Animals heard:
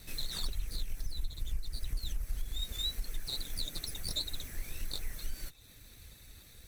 Eurasian Skylark